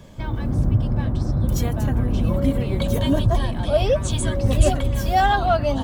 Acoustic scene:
car